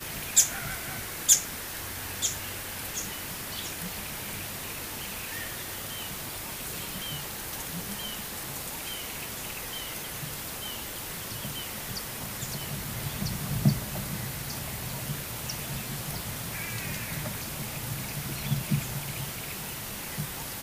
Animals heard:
Red-fronted Barbet, Variable Sunbird, White-bellied Go-away-bird